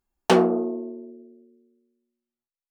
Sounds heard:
snare drum, drum, percussion, musical instrument, music